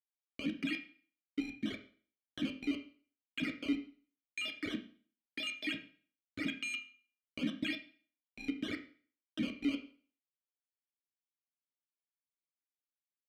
Sound of the alarm